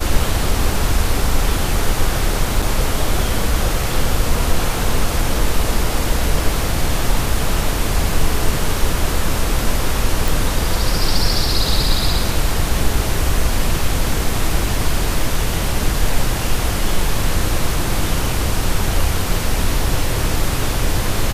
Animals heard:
Pine Warbler